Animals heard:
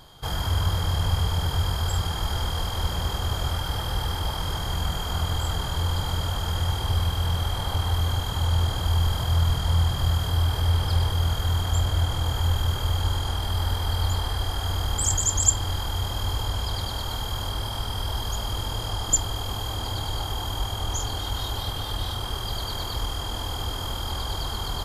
American Goldfinch, Black-capped Chickadee